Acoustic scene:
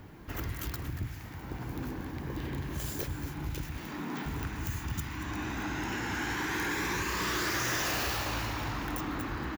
street